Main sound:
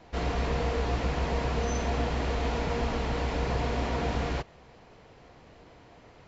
fan